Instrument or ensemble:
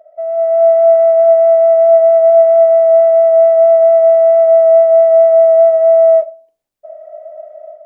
ocarina